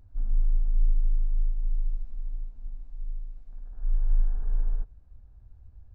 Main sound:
alarm